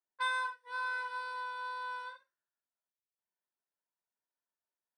Bad Pitch Pipe
Awkward pitch pipe. Blew air into a melodica while half-pressing one of the release keys to make it pitchy.
comedy, funny, joke, melodica, pitch